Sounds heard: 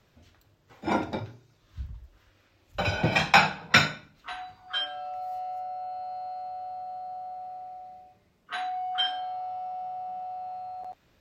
bell ringing, cutlery dishes